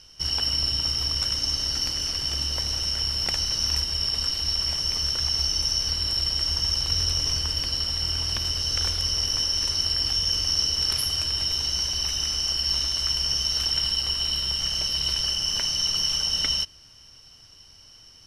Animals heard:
White-eared Ground-Sparrow